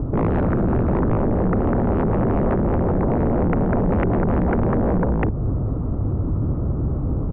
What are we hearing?
calculus acid n kick 120bpm
more 120bpm beats and stuff i made from scratch in Live using midi instruments and the non sample based softsynth phoscyon to build up sounds from waves, then run them through compressors, distorters, destroyers, eqs, and textures.